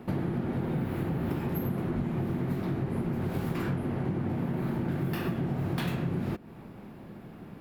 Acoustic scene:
elevator